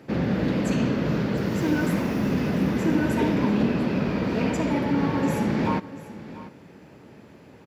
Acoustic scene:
subway station